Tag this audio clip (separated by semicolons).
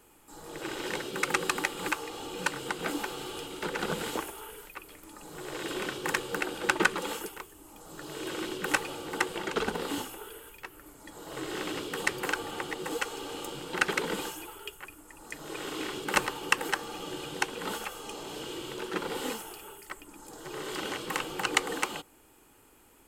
boil; boiler; boiling; coffee; cooking; heating; hot; kettle; kitchen; machine; maker; water